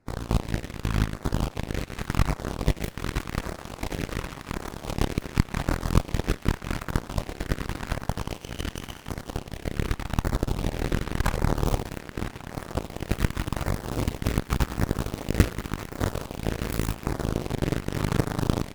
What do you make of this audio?
Ambience Urban PgMaritim Sant Carles de la Rapita
Urban Ambience Recording at Passeig Martitim, Sant Carles Rapita, August 2019. Using a Zoom H-1 Recorder.
SantCarlesRapita, Urban